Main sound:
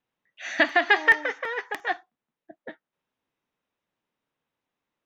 laughter